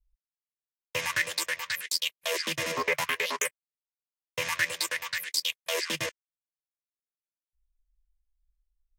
synth sequence using sylenth and camel audio camel phat